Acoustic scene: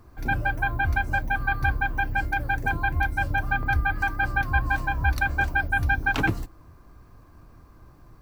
car